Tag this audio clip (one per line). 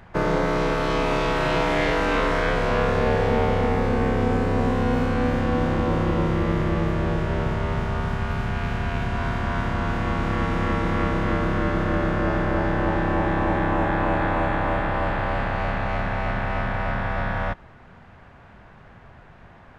sound-design
space
horror
distorted
stretch
pulsating
fx
drone
ambient
digital
future
sound-effect
effect
deep
pulsing